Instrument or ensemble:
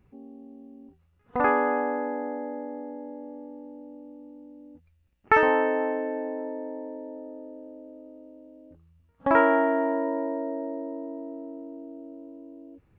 electric guitar